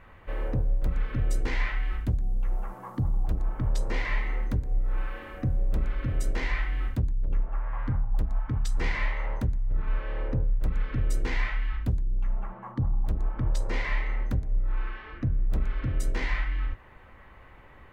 Abstract Glitch Effects 012
Abstract Glitch Effects / Made with Audacity and FL Studio 11
Abstract, Design, Effects, Electric, Glitch, Random, Sci-fi, Sound, Sound-Design, Weird